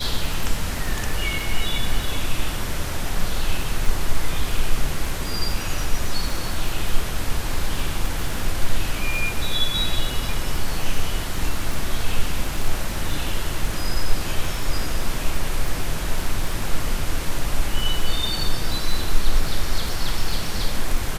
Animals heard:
Hermit Thrush, Ovenbird, Red-eyed Vireo